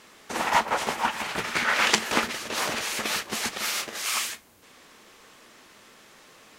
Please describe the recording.
Unrolling And Rolling Map
A stereo recording of unrolling and re-rolling a cartridge-paper map. Rode NT4 > FEL battery pre-amp > Zoom H2 line-in.
chart, map, paper, parchment, request, roll, scroll, stereo, tube, xy